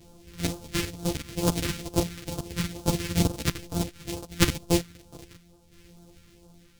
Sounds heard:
run